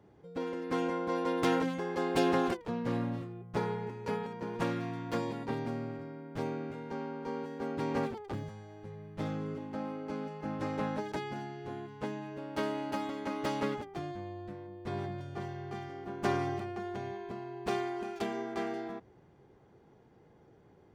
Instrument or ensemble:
acoustic guitar